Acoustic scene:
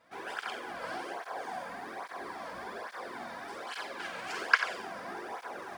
street